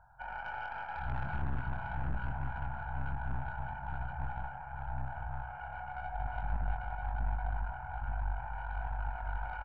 ShadowMaker - Crypt
I have been gone for a while, but the Shadow Maker has continued his dark and twisted work...
The crypt is filled with rotten things. Better not stay here for long.
So go ahead and use it in your projects! I am thrilled to hear from you if you can use it in something. I hope you find this atmospheric evil soundscape inspiring!
Made mostly in Audacity.